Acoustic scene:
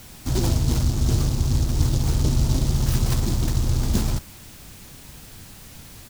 bus